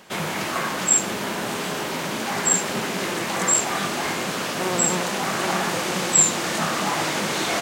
bee buzzing
insect, buzzing, bee